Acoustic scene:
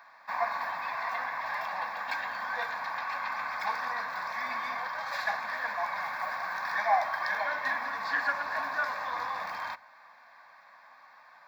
park